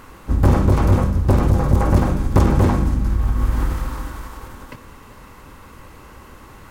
Kitchen Battle Drum Fantasy Mastered 200616 0007 01
Kitchen Battle Drum Fantasy Mastered
Recorded Tascam DR-05X
Edited: Adobe + FXs + Mastered
Fantasy, Room, Room-Recording, Mastered, Drum, Battle, Drums, Kitchen